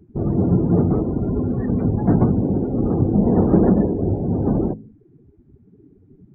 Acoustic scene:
subway